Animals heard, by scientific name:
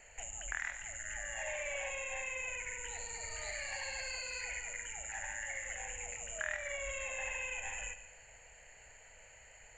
Elachistocleis matogrosso, Leptodactylus podicipinus, Physalaemus albonotatus, Physalaemus cuvieri, Pithecopus azureus, Rhinella scitula